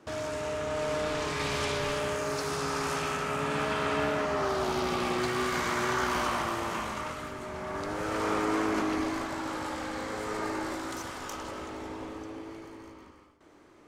snowmobiles pass by nearby short